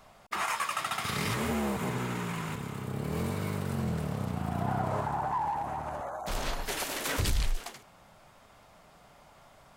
Car Crash Edit Two
This is a cue I built while sound designing the play "Wait Until Dark". I own the right to sound design this production and therefore own the right to this cue.
This is a 0:07 clip of car starting, revving its engine, and running someone over in an alley. Mixed in Apple Logic Pro 9. Recordings made with various SDC and Peavy PV8 Mixer.
car-crash, squealing-brakes, car-accident